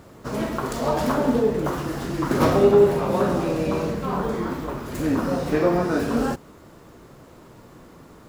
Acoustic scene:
crowded indoor